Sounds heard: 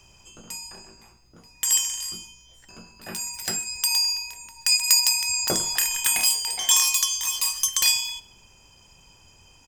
chime, bell